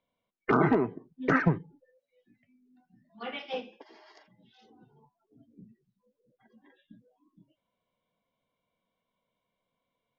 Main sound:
cough